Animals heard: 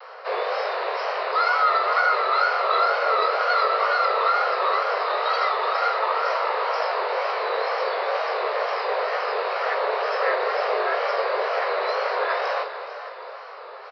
Canada Goose, Mallard